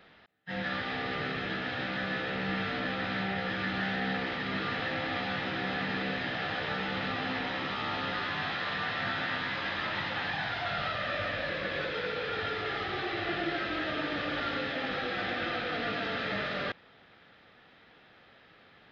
made with Line6 POD with a lot of reverb and other added filters and distortion
distortion, scratchy, spacious